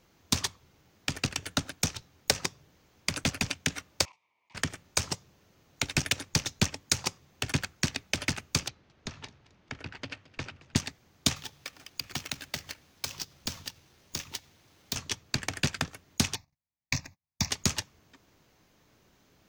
Keyboard typing numbers
computer, keyboard, numbers, typing